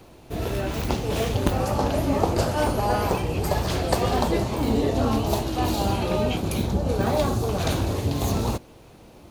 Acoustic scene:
crowded indoor